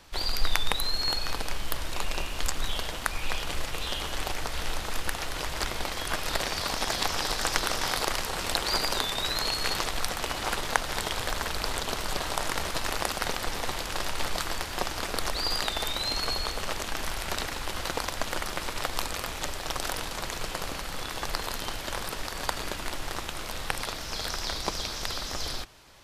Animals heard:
Black-throated Green Warbler, Eastern Wood pewee, Hermit Thrush, Ovenbird, Scarlet Tanager